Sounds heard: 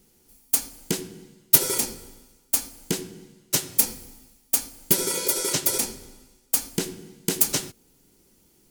snare drum, drum, percussion, musical instrument, music